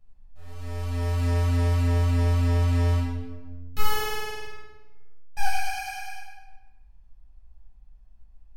8-Bit Sound Effects -Lo-Fi Bleeps, Bloops, Zings, Zaps and more
A 3 minute collection of all original lo-fi sound effects for video games.
Created using CFXR